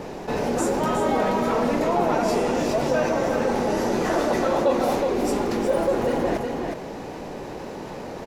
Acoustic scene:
subway station